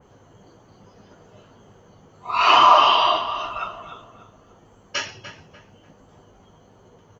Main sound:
sigh